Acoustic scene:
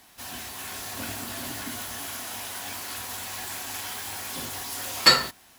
kitchen